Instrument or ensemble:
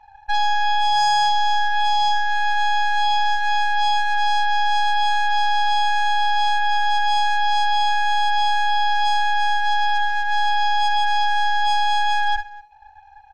baroque alto recorder